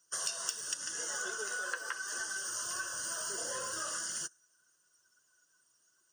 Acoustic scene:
restaurant